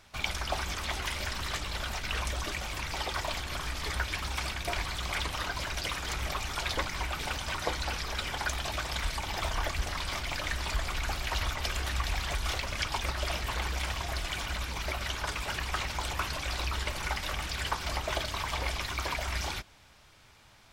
Water in drain pipe with thunder Mono
A mono recording of rain water running in drain pipe with thunder in background.
Recorded using Zoom H5 and R0de NTG-3 Mic
pipe, thunder, drain, water, mono, storm